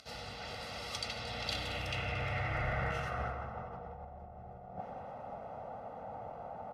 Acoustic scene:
car